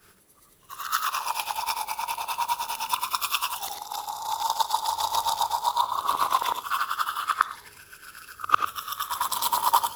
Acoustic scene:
restroom